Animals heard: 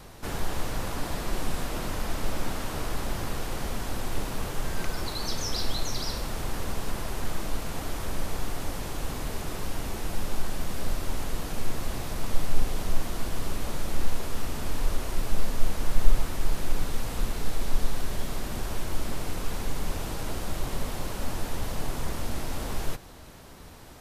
Canada Warbler